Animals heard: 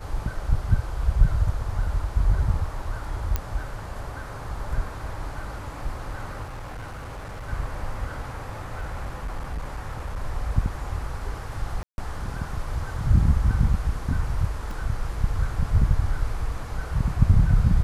American Crow